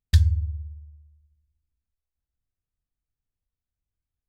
This pack samples a Middle-Eastern hand drum called an Udu. To achieve a stereo effect, two drums of different pitches were assigned to the left and right channels. Recorded articulations include a low open tone, a high open tone, a strike on the drum's shell, and a pitch bend. You can also find seperately a basic rhythm loop if you browse my other uploaded files. Feedback is welcome and appreciated. Enjoy!
drum, middle-east, percussion, hand, acoustic